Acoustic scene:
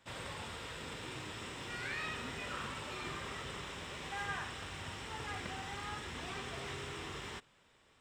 residential area